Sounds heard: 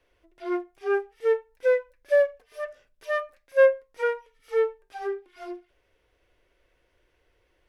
wind instrument and woodwind instrument, musical instrument, music